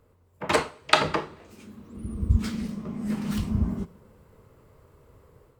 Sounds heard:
door open close, footsteps